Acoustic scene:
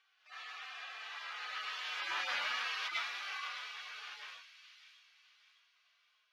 kitchen